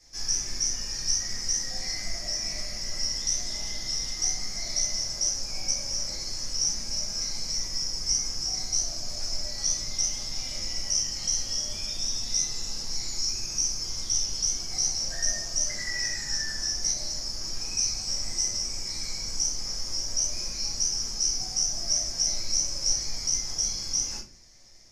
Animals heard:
Black-capped Becard, Black-faced Antthrush, Cinnamon-rumped Foliage-gleaner, Dusky-capped Greenlet, Dusky-throated Antshrike, Golden-crowned Spadebill, Hauxwell's Thrush, Plumbeous Pigeon, Spot-winged Antshrike, Thrush-like Wren